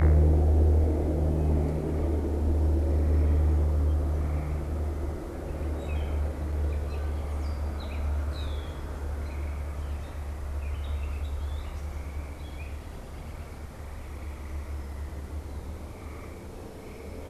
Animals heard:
Gray Catbird